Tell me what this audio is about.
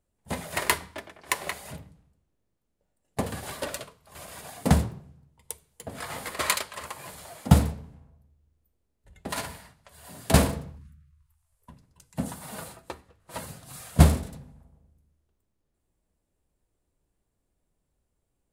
The sound of an old metal filing cabinet having its draws opened and closed several times. Recorded with a Tascam DR-40